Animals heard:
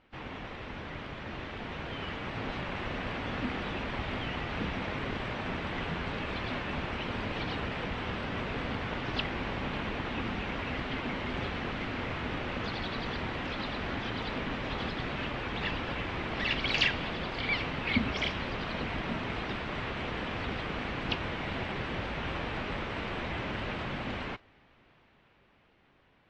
White-browed Sparrow-Weaver